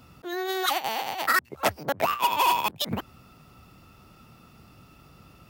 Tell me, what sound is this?
Samples from a FreakenFurby, a circuit-bent Furby toy by Dave Barnes. They were downsampled to 16-bit, broken into individual cues, edited and processed and filtered to remove offset correction issues and other unpleasant artifacts.